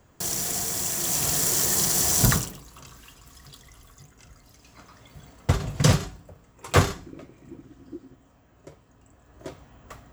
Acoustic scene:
kitchen